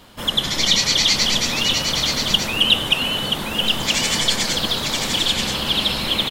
Recorded with Zoom H2 at 7:30 am. Near street-noice with several birds
morning, graz, 6channel, birds, garden